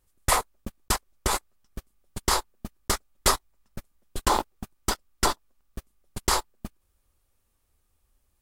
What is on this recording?
Beatbox 01 Loop 014a CracklingBeat@120bpm
Beatboxing recorded with a cheap webmic in Ableton Live and edited with Audacity.
The webmic was so noisy and was picking up he sounds from the laptop fan that I decided to use a noise gate.
This is a clap pattern with no bass. USeful to overlay on other rhythms that already contain a kick.
Perhaps sounds a bit too crispy and strong in the high frequencies, due to being recorded with a cheap webmic.
noise-gate, Dare-19, claps, loop, beatbox, 120-bpm, rhythm, crispy, clap